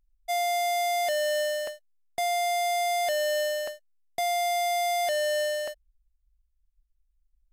Electric tone entry chime
This is an electric chime that you might hear when walking into a store.
chime, electric-chime, electronic-chime, entry-chime